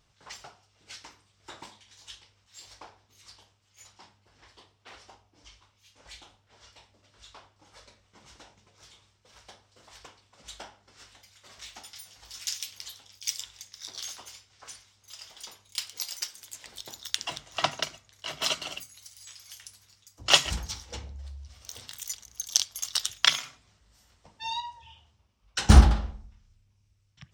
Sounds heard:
door open close, footsteps, keychain